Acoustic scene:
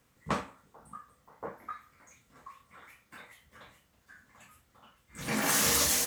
restroom